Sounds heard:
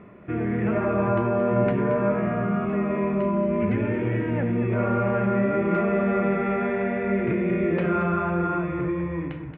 singing, human voice